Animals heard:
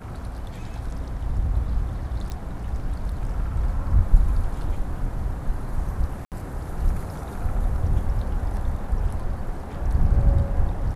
Common Grackle, Downy Woodpecker